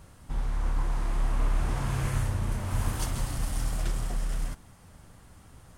Walking on street with construction + Entering commercial building (Sao Paulo)
Walking on street with some construction going on and entering a commercial building. Recorded with Tascam DR-03